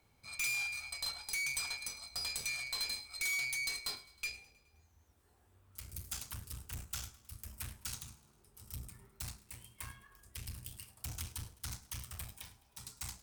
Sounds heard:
cutlery dishes, keyboard typing